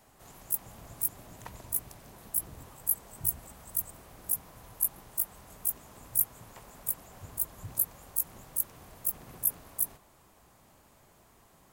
as opposed to japan, crickets in the austrian alps can become quite lonely
nature, austria, ambient, field-recording